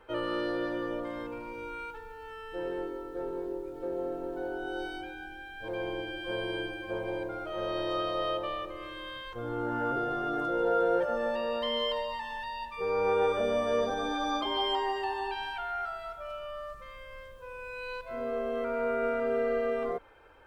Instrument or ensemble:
wind octet